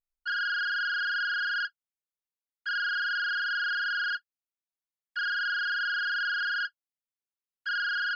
Phone Ringing
A simple electronic phone ring made in the Hybrid 3 synthesizer.
call, cell, mobile, phone, ring, ringing, telephone